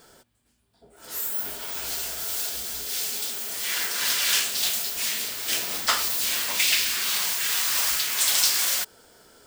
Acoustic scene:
restroom